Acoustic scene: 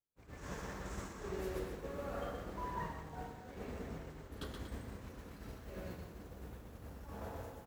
elevator